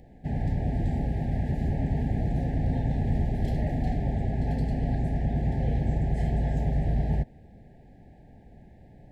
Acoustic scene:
bus